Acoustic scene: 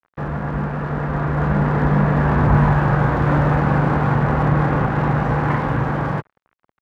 elevator